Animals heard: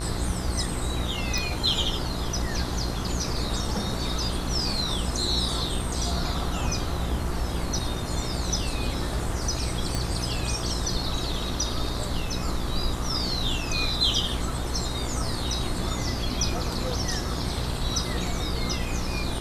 Golden-faced Tyrannulet, House Wren, Rufous-collared Sparrow